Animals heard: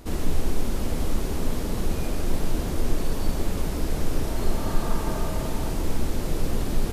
Black-throated Green Warbler, Blue Jay